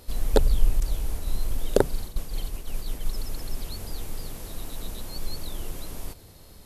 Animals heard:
Eurasian Skylark